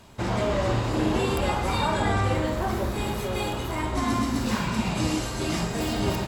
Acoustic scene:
cafe